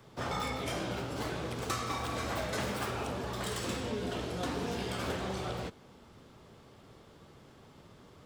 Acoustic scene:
restaurant